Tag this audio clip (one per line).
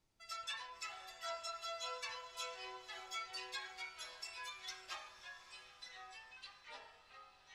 phrases
violin